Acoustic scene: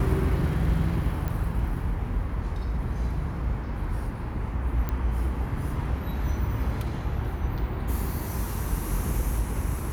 residential area